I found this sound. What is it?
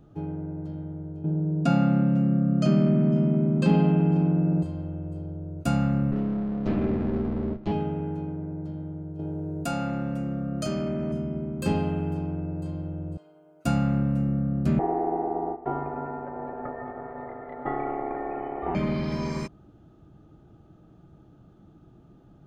a gentle loopable acoustic guitar riff. Guitar only or with 4 bit pad or lsd waves for your enjoyment! As always you can use the whole riff or any part of it to do with as you please.
synth, lsd, gentle, soothing, pad, loopable, guitar, acoustic, riff, loop